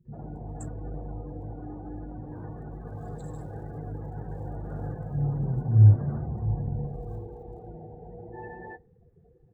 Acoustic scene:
elevator